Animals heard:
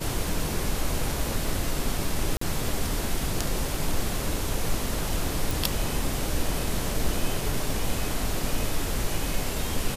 Red-breasted Nuthatch